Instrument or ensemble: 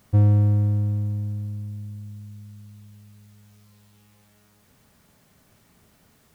piano